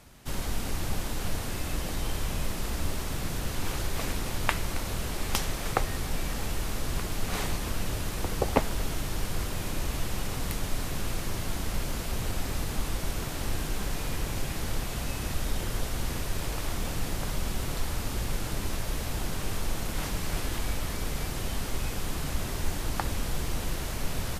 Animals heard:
Hermit Thrush